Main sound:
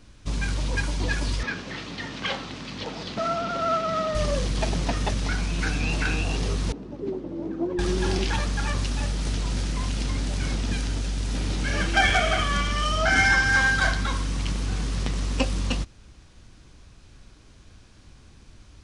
rooster crow